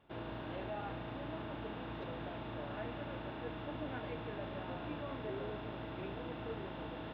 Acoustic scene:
subway